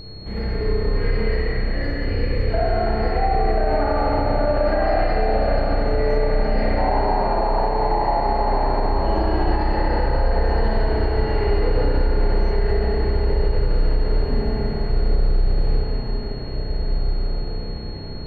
21-donetsk-train-station-nigh-random-announcements
In the same donetsk train station we can hear an annoucement, then another one mixing with it. Typical reverberation from bad speakers hung all over the place.